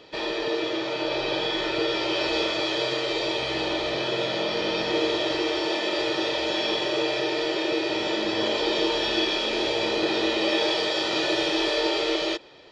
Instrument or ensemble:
suspended cymbal